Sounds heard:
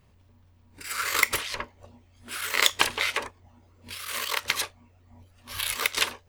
scissors, domestic sounds and home sounds